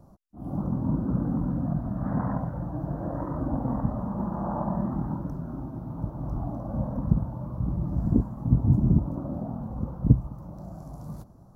Apache helicopter flyover , windy day